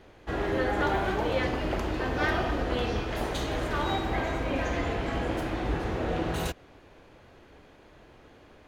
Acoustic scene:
subway station